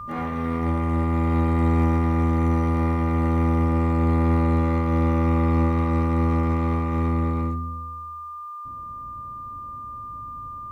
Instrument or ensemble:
cello